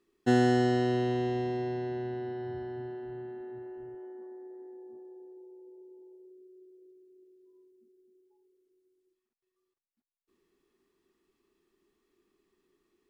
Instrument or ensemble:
harpsichord